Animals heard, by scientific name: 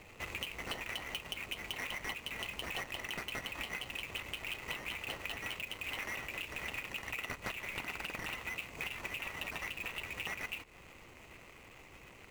Boana bischoffi, Sphaenorhynchus surdus